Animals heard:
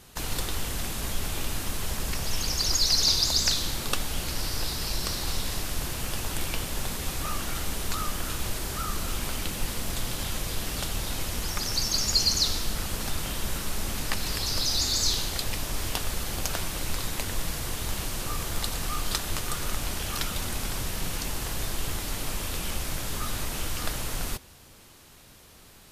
American Crow, Chestnut-sided Warbler, Mourning Warbler